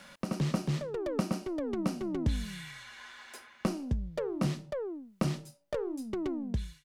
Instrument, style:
drum kit, rock